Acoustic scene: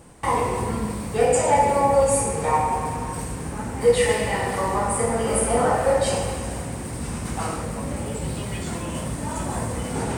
subway station